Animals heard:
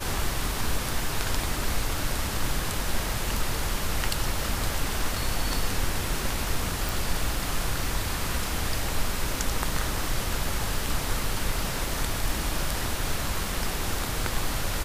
Black-throated Green Warbler